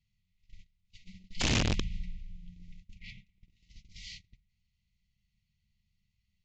slamming of a glass and steel door. Recorded with cheap Aiwa omni stereo mic and iRiver iHP120. Edit: as of November 2008 this door - and its noises - no longer exist. It has been replaced by a extremely quiet door. Miss the noisy one... / portazo de puerta de hierro y cristal